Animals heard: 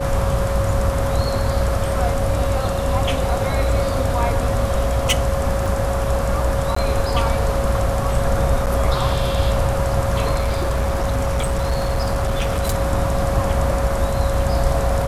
Common Grackle, Eastern Phoebe, Red-winged Blackbird, unidentified bird